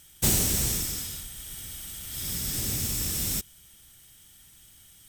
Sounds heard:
hiss